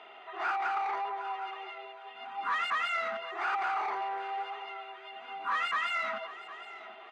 ringtone trippy cats
Trippy cats ringtone sound made from my 4 cat's meows.
trippy, cats